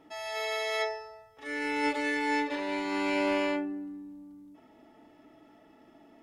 violin tuning
Friend of mine tuning his violin. Needed some musical bits for a Sherlock Holmes play. RE50 to MD